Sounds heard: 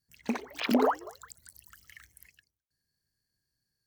water, splash and splatter, liquid